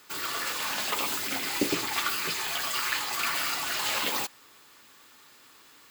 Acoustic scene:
kitchen